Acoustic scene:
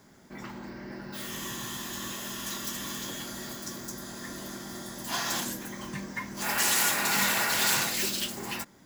restroom